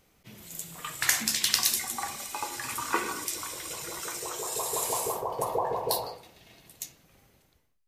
water-and-blowholes
Another hotel's bathroom recording. Flow of water and blowholes.